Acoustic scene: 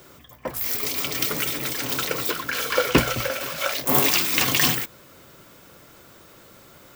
kitchen